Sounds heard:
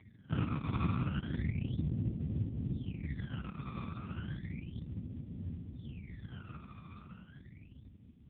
thunder, thunderstorm